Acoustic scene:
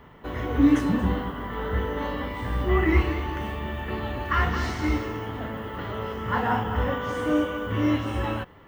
park